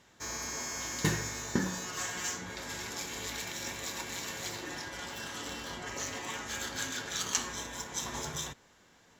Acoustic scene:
restroom